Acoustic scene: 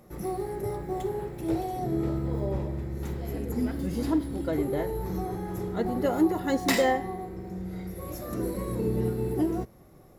crowded indoor